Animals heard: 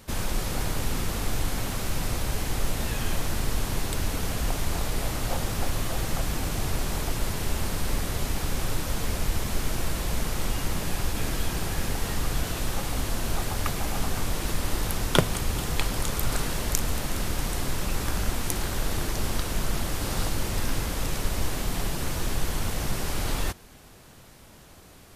Blue Jay